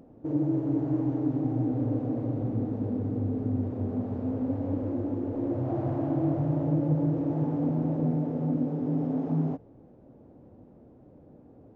Halloween - Graveyard At Night Howling Wind
wind howling through graveyard at night
Halloween, eerie, scary, night, graveyard, howling, wind